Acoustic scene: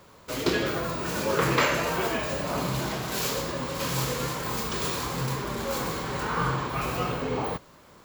cafe